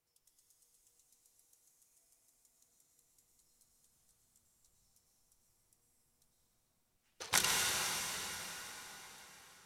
Bicycle falling over with wheel spin, 6 takes
A bicycle repeatedly dropped on grass with resulting wheel spoke spin
chain, fall, grass, spin